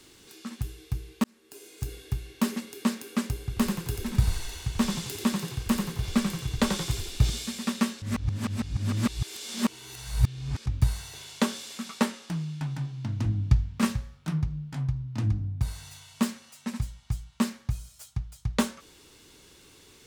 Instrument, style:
drum kit, rock